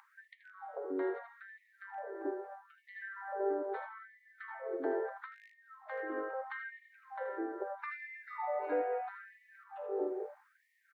Gmajor folktheme 70bpm
guitar, 70bpm, folk